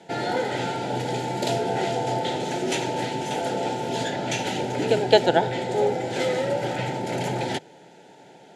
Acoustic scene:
crowded indoor